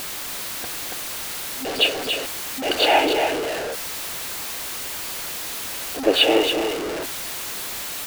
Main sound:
sneeze